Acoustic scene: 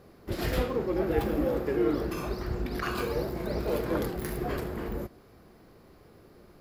residential area